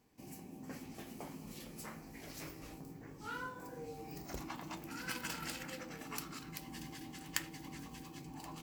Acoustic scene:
restroom